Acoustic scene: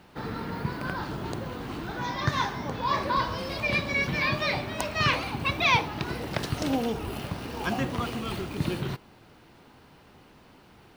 residential area